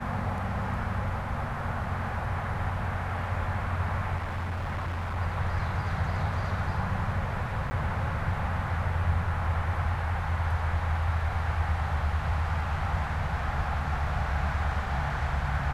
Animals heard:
Ovenbird